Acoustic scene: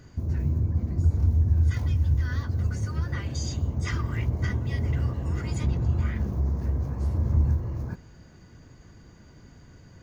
car